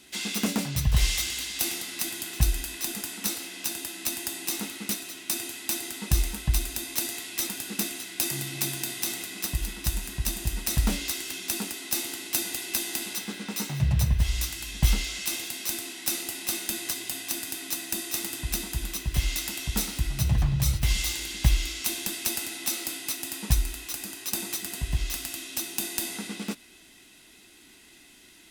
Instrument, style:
drum kit, jazz